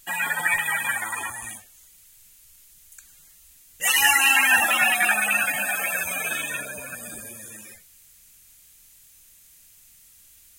vampire male
angry, vampire